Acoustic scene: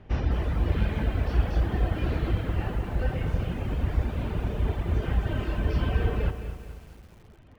subway station